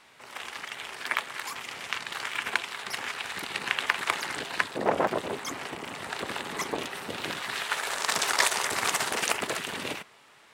Bike On Gravel OS
Mountain-Bike Pedalling Gravel
Gravel, Mountain-Bike, Pedalling